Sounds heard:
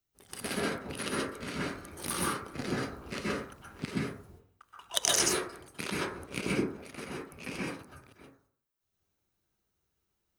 chewing and mastication